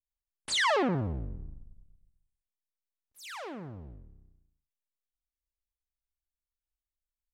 Various lazer sounds
Lazer sounds for music project, hopefully useful.